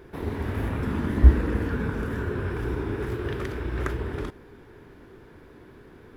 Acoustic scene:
residential area